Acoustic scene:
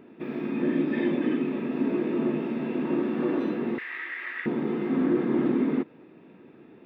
subway